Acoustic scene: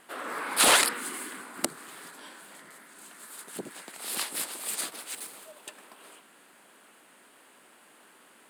street